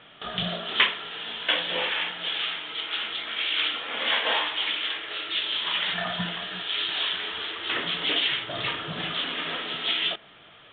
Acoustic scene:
restroom